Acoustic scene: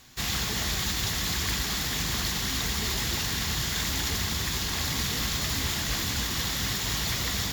park